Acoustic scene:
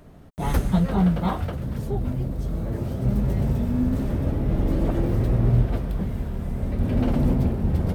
bus